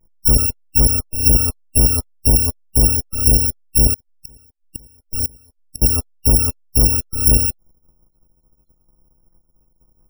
Ritmo métrica binaria de 4 pulsos y 4 compases. El sonido agudo marca la síncopa.
Síncopa --> 9
Binary metric rhythm of 4 pulses and 4 compasses. The high sound marks the syncopation.
Syncope --> 9